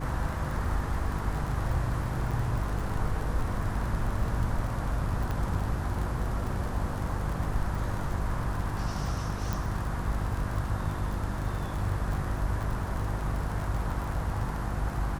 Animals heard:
Gray Catbird